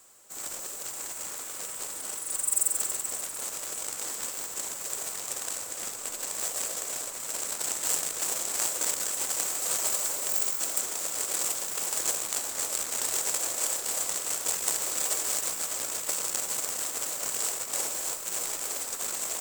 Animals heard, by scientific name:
Tettigonia cantans